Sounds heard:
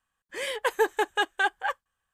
chuckle and chortle, laughter, human voice